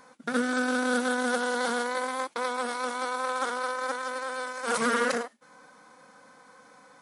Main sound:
insect buzz